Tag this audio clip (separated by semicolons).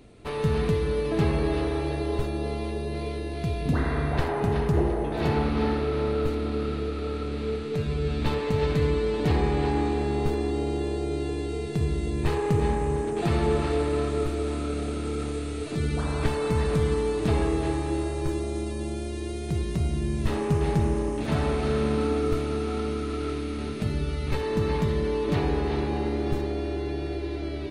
ambient; artificial; dark; divine; dreamy; drone; evolving; experimental; film; freaky; horror; multisample; pad; reaktor; scary; smooth; soundscape; space; synth; wave